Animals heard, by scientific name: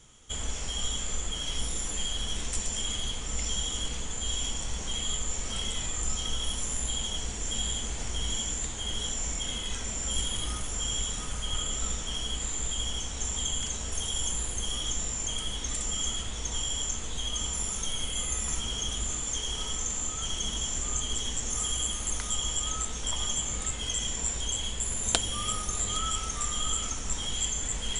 Physalaemus albonotatus